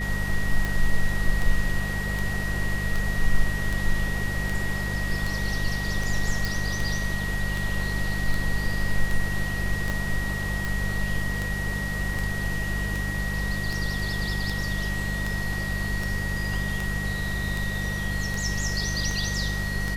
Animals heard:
Black-throated Blue Warbler, Chestnut-sided Warbler, Winter Wren